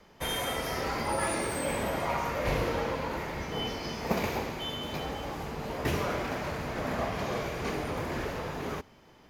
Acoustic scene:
subway station